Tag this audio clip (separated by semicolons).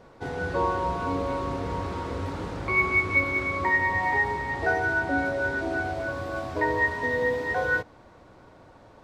background-music; blind; calm; hong-kong; machine; music; peaceful